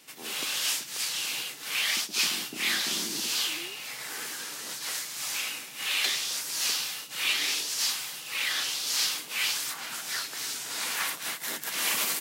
close-up of the noise of my thighs being scratched, mono recording. Sennheiser MKH 60 into Shure FP24 preamp, Edirol R09 recorder